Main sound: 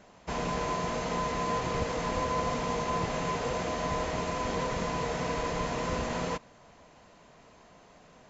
fan